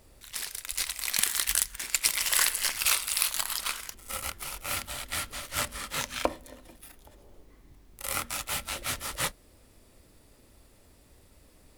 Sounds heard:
domestic sounds and home sounds